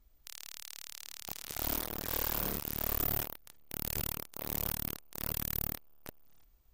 This is the sound of a picture. Made with Audacity.